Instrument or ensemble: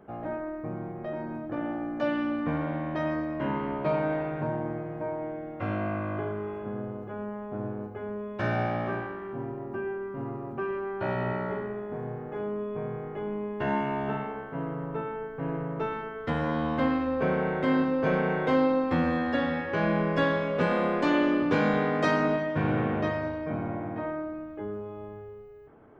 solo piano